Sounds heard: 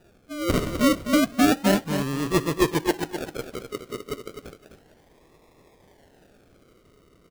laughter, human voice